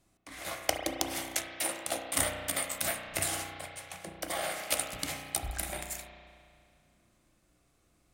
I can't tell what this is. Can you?
Cracker Foley 3 Close
Graham cracker foley recorded with a pair of mics in XY stereo arrangement (close), and small diaphragm condenser mic (far) running parallel. Processed in REAPER with ambient noise reduction, compression, and EQ. Each file mixed according to the title ("far" or "close" dominant).
cookie, cookies, cracker, crackers, crumble, crumbles, crumbling, design, dry-bread, dust, dusting, effects, foley, food, foods, footstep, gamesound, gingerbread, graham, pop, sfx, sound, sound-design, sounddesign, step, steps